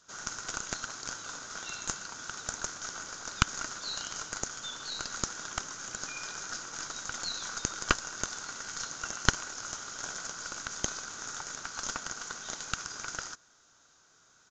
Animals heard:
Apapane, Iiwi